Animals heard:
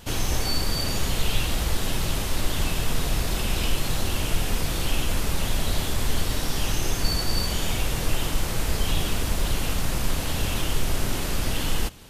Black-throated Green Warbler, Red-eyed Vireo